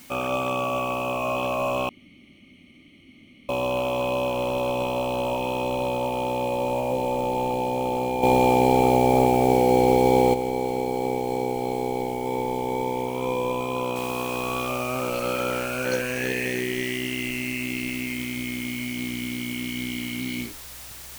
Gyuto Voice 1 (63hz) natural flange (Broadcast wave format)
192, meditation, multi-phonic, throat-singing, tone, pure, multiphonic, voice, clean, solfeggio, 24, frequency, gyuto, toning, ambient, hz, khz, bit, raw